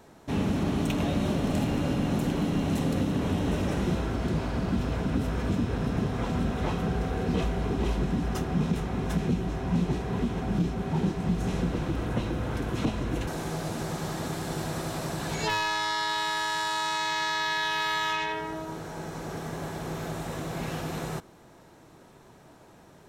India Train Ride 2 (Diesel Engine, sounds inside while riding, Whistle)
India, sounds from inside a train while on the way. You hear the diesel engine, the usual rattling, and the whistle from the locomotive.
Diesel, Engine, India, inside, Locomotive, Motor, Public, rattling, Ride, sounds, Train, Travel, Whistle